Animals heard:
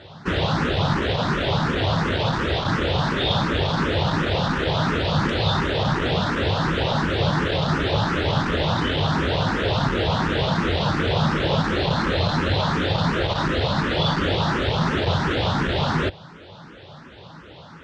Black-throated Blue Warbler, Blue-headed Vireo